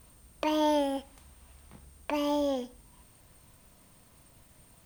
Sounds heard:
speech, human voice